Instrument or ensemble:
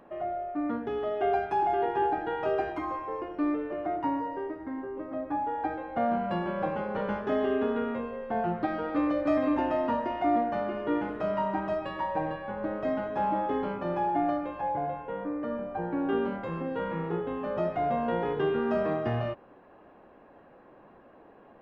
solo piano